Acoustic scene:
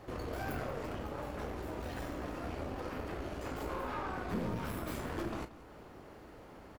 restaurant